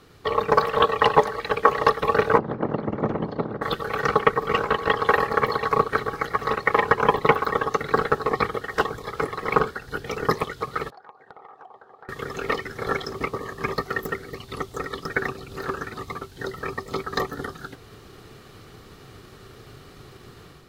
Letting water pour through a water filter.
Recorded with Zoom H2. Edited with Audacity.